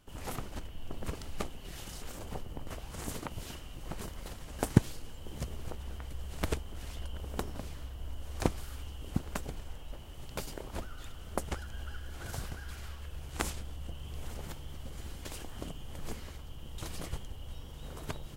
Flag Flapping and Birds 2
Birds and nature ambience throughout recording.
bird, blow, cloth, flag, flap, movement, outdoor, wind